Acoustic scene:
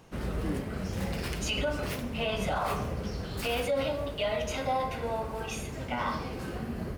subway station